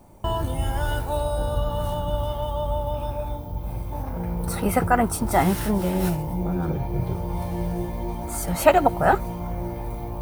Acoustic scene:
car